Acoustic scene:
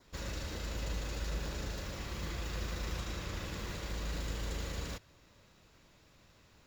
street